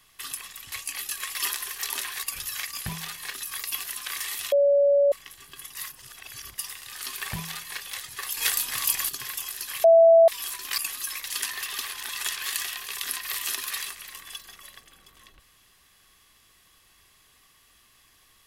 The sound of an ice cream ball maker being shaken around.